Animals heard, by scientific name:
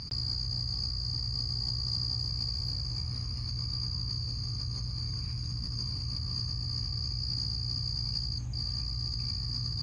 Gryllus rubens